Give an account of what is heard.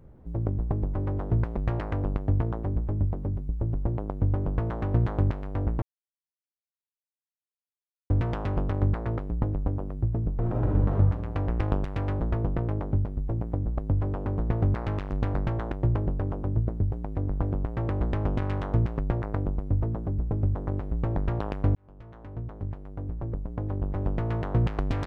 Drones and sequences made by using DSI Tetra and Marantz recorder.
Analog, Sequencer, Tetra